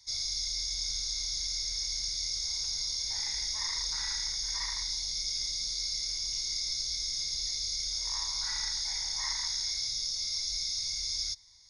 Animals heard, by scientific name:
Boana albopunctata